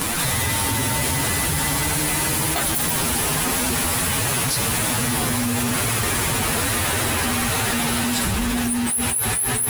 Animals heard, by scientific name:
Pholidoptera aptera